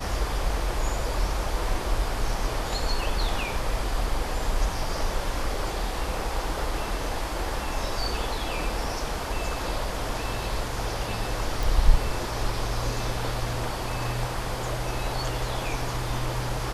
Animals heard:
Rufous-breasted Wren